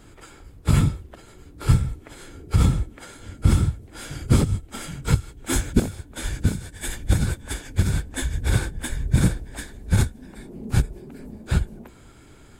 Running while breathing heavily.
run, male, boy, gasp, walk, OWI, man, sigh, tired